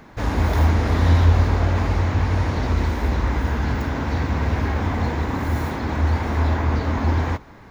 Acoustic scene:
residential area